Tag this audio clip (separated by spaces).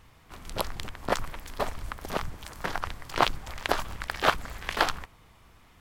floor footsteps gravel walk